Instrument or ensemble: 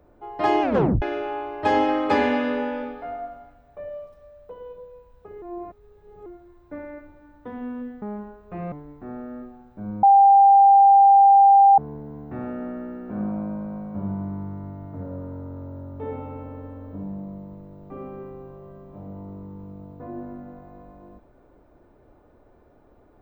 solo piano